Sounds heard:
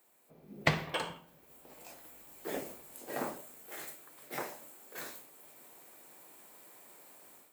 door open close, footsteps